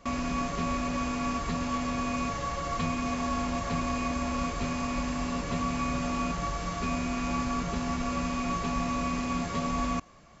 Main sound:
slide rail